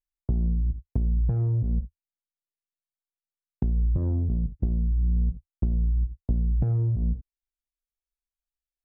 jazz, music, jazzy